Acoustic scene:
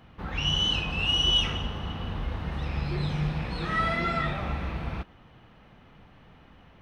street